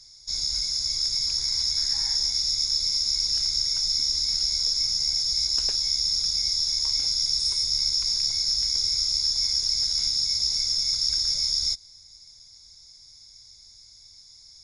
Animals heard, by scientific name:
Boana albopunctata